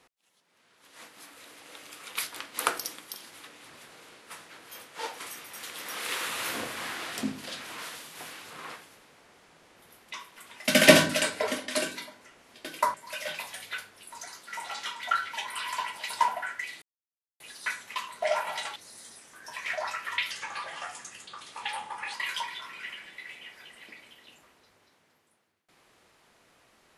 Diarrhea Sounds
Doing number 2 in the toilet, my current medication gives me this. Recorded with CanonLegria.